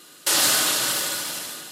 minigun Overheat
an overheat sound for a minigun or other type of weapon that uses a cooldown
cooldown, game, weapon, video, overheat, minigun